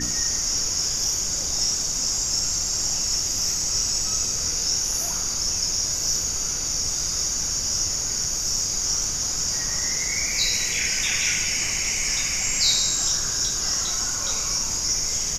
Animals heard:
Black-faced Antthrush, Hauxwell's Thrush, Plumbeous Antbird